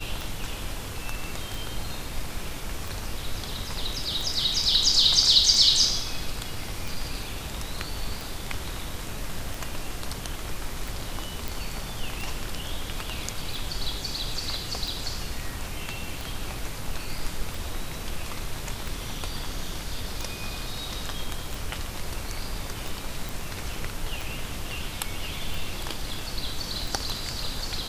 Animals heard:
Black-throated Green Warbler, Eastern Wood pewee, Hermit Thrush, Ovenbird, Scarlet Tanager